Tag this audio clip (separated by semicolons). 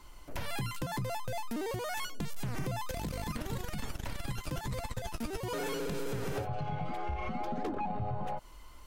breakbeat; glitch; idm